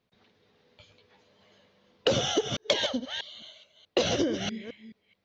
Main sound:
cough